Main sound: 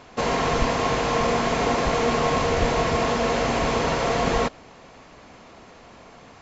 fan